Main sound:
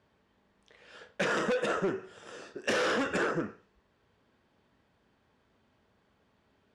cough